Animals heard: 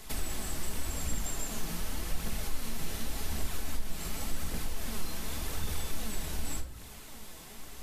Golden-crowned Kinglet, Mountain Chickadee